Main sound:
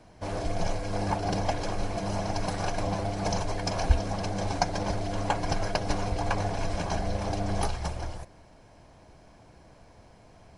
washing machine